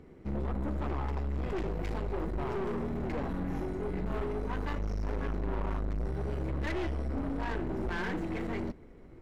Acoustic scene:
crowded indoor